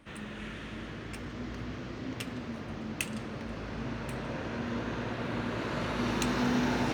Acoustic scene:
street